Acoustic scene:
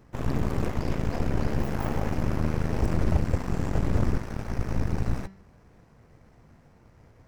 street